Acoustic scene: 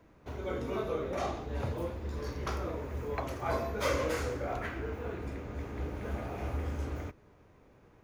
restaurant